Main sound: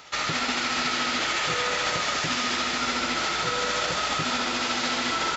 slide rail